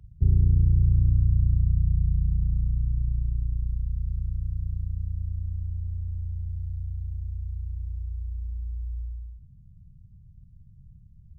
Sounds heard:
bass guitar, guitar, plucked string instrument, musical instrument, music